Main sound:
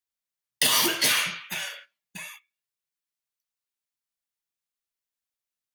cough